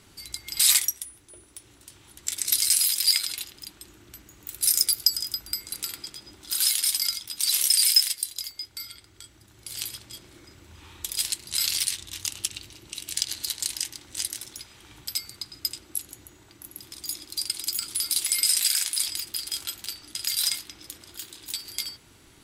Jiggling Jewelery
Used a Sony Cybershot camera to record myself jingling jewelery.
Hope it's useful!
chain, jangle, jingle, jingling, keychain, keys, tinkle